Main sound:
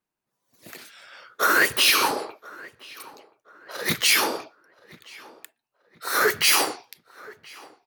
sneeze